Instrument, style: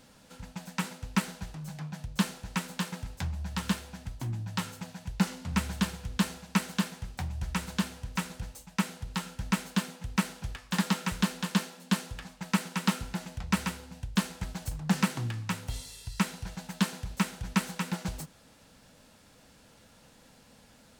drum kit, latin